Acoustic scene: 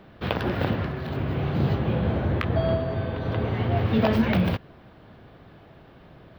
bus